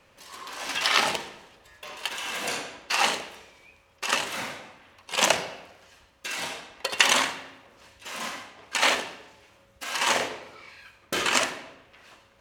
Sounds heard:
tools